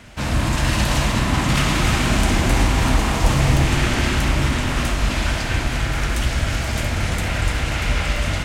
rain - medium rain from 5th floor balcony, drops from tin roof, narrow street below, cars passing
field, Moscow, rain, recording